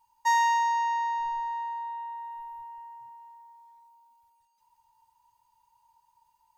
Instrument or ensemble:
psaltery